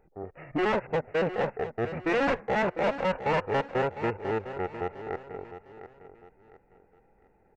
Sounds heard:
laughter, human voice